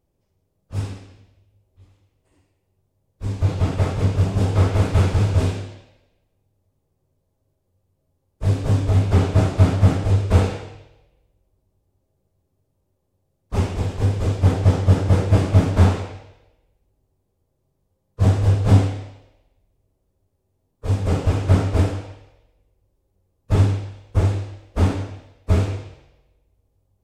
190318 pounding banging wood door close distant, mono, KMR82i
Pounding on sliding door from different perspectives, foley. Neumann KMR82i.
bang, door, knock, pound